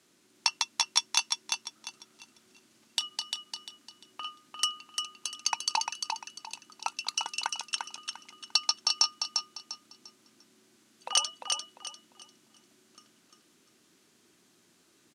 water cups and spoons
I needed the sound of someone rinsing watercolour brushes in a jar of water and also rattling a teaspoon in a cup. This is exactly what the recording is, captured with a Shure Sm58 and a Marantz hard drive digital recorder.
teacups, water, theatre, video, brushes, cinema, fx, painting, sound-effects, film